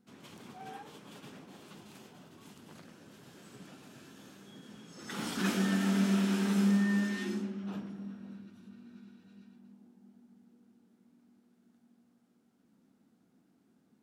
Freight train stops
The freight train moves slowly and stops.
ambience, noise, recorder, stops, train